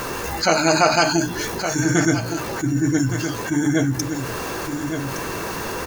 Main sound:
laughter